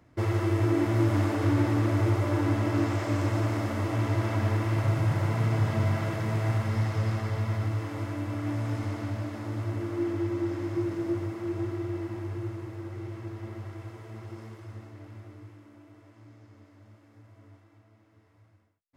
Mirage on Mars
After being stranded on Mars for days without water, you gaze through the spaceships window and see what appears to be blue liquid flowing in the distance. Should you make the journey?